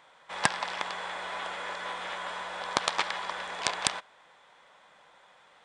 inspire 01Feb2008-07:00:01
offers a public continuous source of audible signal in VLF band direct of our ionosphere.
In this pack I have extracted a selection of fragments of a minute of duration recorded at 7:01 AM (Local Time) every day during approximately a month.
If it interests to you listen more of this material you can connect here to stream: